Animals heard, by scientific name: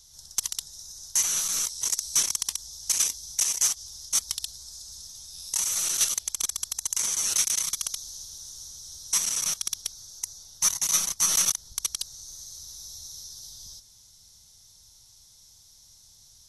Magicicada cassini